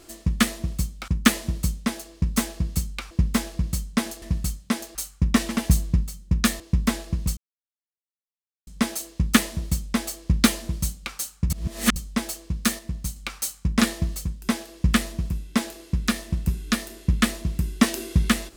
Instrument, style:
drum kit, rock